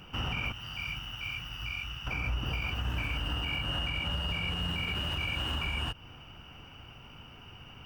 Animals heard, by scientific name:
Oecanthus fultoni